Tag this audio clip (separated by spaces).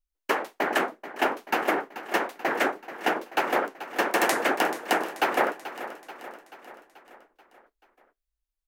Bitcrush Bitcrushed Clap Distort Distorted Distortion Drum Drum-Bus Drum-Loop Drums Hat Hi High Loop mud Noise Rough Snare Split Stereo Thick Tom Vocode Vocoded Vocoder Washboard Wet Wide